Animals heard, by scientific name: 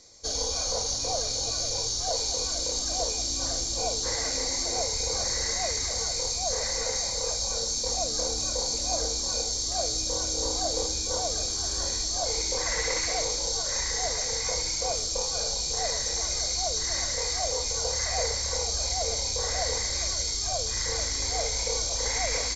Boana albopunctata, Boana lundii, Physalaemus cuvieri